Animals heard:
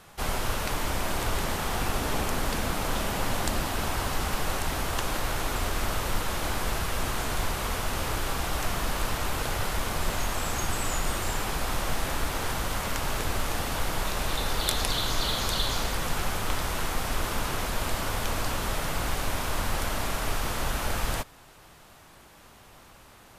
Blackburnian Warbler, Ovenbird